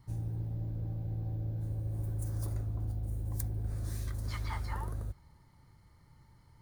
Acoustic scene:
car